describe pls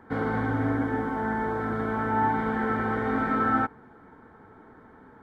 With midi instruments i Logic Pro I created some samples. Bits of sounds and small melodies. Mostly piano and bass. I run some sounds trough Scream Tracker 3 and made more melodi sounds. The samples i got from this was in the end processed in Sound Hack using convelution blending to files together.
floating, suspence, mystery, strange